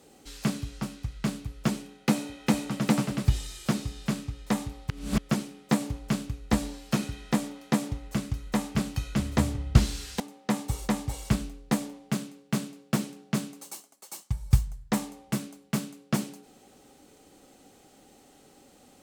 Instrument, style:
drum kit, soul